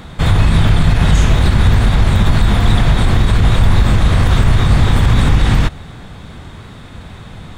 A typical backyard in South City St. Louis.